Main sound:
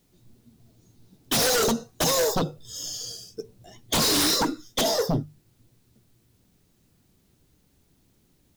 cough